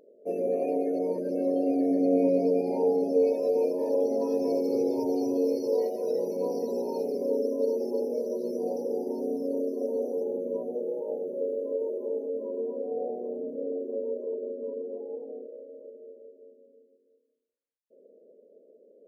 ROM RAM REM -- A computer's First Dream
ai, ambient, artificial-intelligence, computer, electric-guitar, film, game, human-vox, morphing, texture, virtual-reality